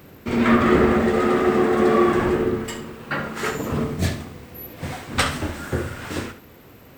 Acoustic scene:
elevator